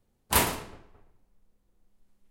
Queneau Claque
coup en metal compact
close, metal